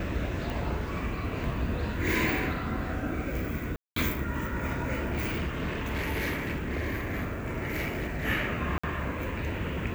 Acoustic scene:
residential area